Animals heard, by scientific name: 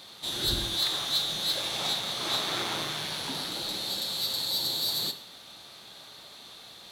Neocicada hieroglyphica